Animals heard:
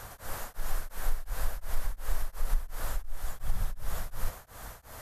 Rock Wren, White-crowned Sparrow